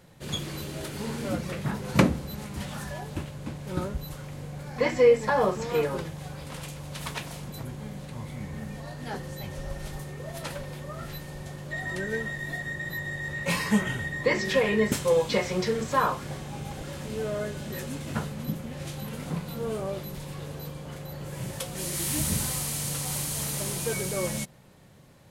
Train Interior Atmosphere
Recorded With Zoom H4N part of a journey by train between Clapham Junction and Earlsfield in London. Atmospheric interior sound including train doors opening and closing and the sound of other trains passing nearby.